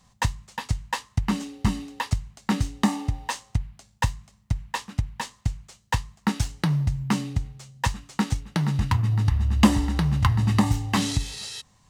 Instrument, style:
drum kit, reggae